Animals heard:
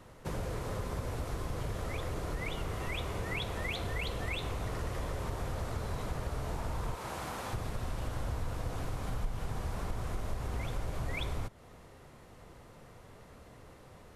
Northern Cardinal